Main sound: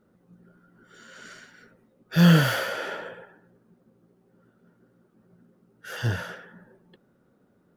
sigh